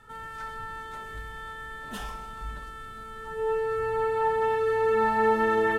Oboe tone & Orchestra Tunning (Classical Music)
Orchestra tuning recorded during a Classical Music concert in a Concert Hall. Oboe tone + orchestra tuning.
Recorded with a Zoom H5n.